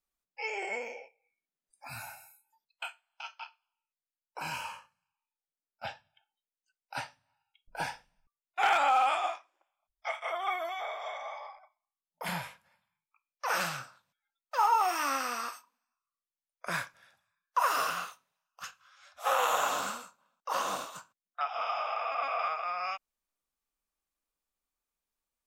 Pain part 2: groan, torture, suffering, despair, man, male
torture, suffering, man, horror, voice, despair, pain, groan, male